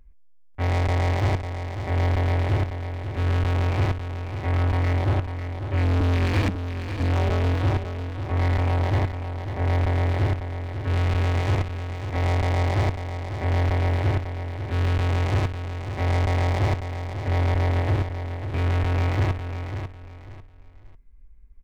a lo fi alien beacon style drone / effect.